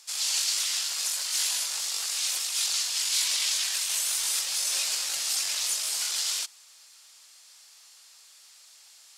Electricity, Arcs, Sparks, long.
sparks, spark, buzz, electricity, electric